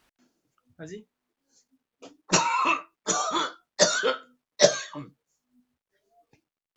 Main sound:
cough